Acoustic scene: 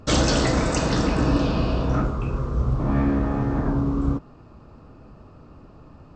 restroom